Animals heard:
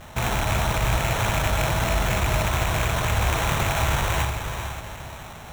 Black-capped Chickadee